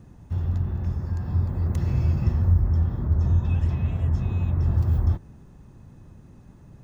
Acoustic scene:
car